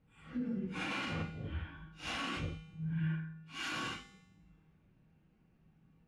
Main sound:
sniff